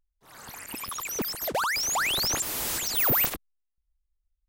Attack Zound-172
Strange electronic interference from outer space. This sound was created using the Waldorf Attack VSTi within Cubase SX.
electronic, soundeffect